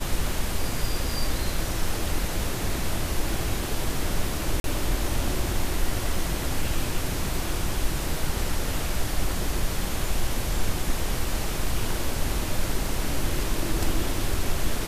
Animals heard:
Black-throated Green Warbler